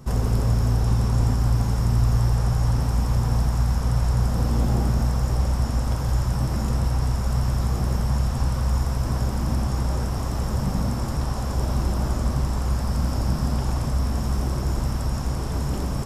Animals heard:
American Crow